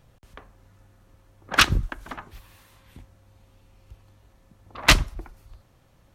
hit paper
hit, paper, percussive